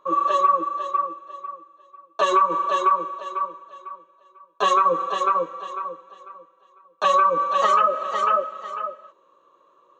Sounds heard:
human voice